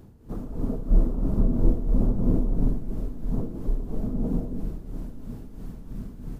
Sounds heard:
thunder, thunderstorm